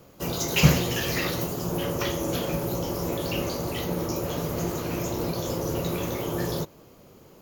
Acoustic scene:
restroom